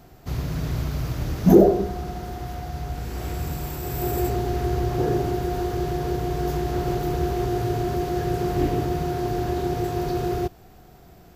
A belt driven gearbox running for a few seconds. Some background noise.